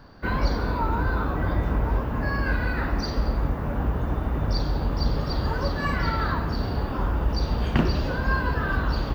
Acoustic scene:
residential area